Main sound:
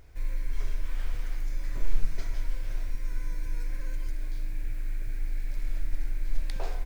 mosquito